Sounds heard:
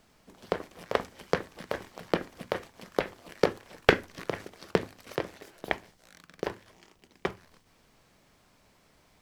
run